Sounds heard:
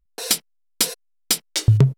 hi-hat, cymbal, percussion, musical instrument, music